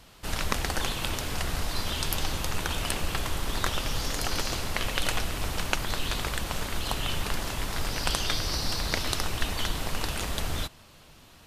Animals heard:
Chestnut-sided Warbler, Red-eyed Vireo